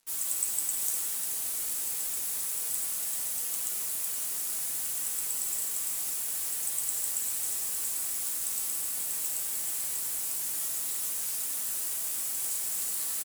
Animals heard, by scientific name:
Decticus albifrons